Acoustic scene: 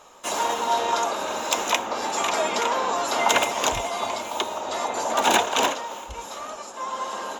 car